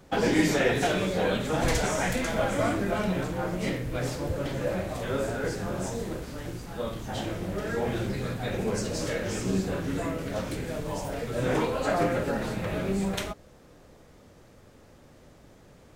crowded-lecturehall
Lecture hall before a class. Recorded with a RØDE i-XY